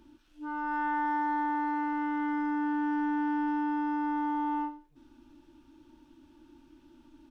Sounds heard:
wind instrument and woodwind instrument, musical instrument, music